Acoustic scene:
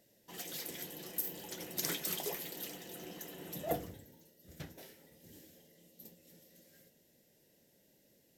restroom